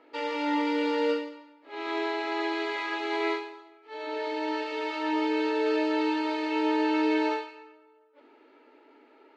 Spooky strings
A bit of a spooky figure I made on violins in GarageBand to something called Victors Crypt. I believe it can be used to something dark and scary. Hope you like it and
Ambiance, Ambience, Ambient, Atmosphere, Cinematic, Dark, Desert, Drone, Eerie, Film, Free, Horrific, Horror, Movie, Mysterious, Mystic, Scary, scifi, Space, Spooky, Wicked